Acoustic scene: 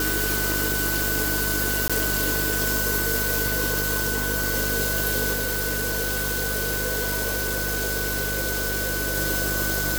kitchen